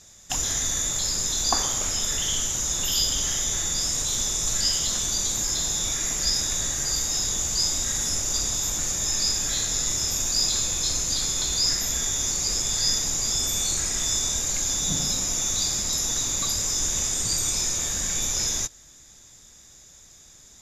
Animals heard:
Solitary Black Cacique